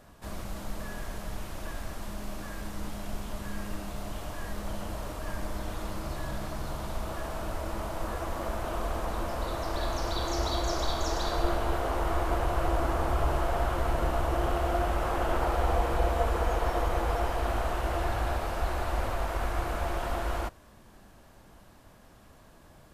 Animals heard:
American Crow, Brown Creeper, Ovenbird